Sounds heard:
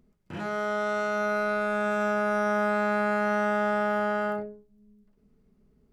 bowed string instrument, musical instrument, music